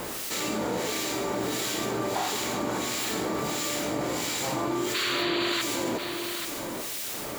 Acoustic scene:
cafe